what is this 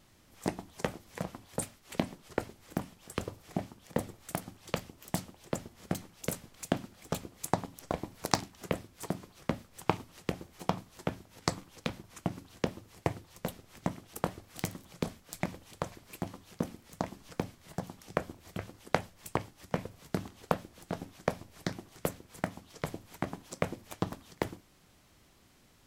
concrete 12c squeakysportshoes run
Running on concrete: squeaky sport shoes. Recorded with a ZOOM H2 in a basement of a house, normalized with Audacity.